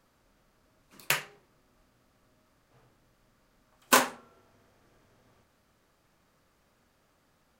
rotary switches boiler room
Stereo recording of two rotary on/off switches in a boiler room connected to some relay. Very decent quiet noise of the boiler room in background. Recorded from approx. 1,5m. Recorded with Sony PCM-D50, built-in mics, X-Y position.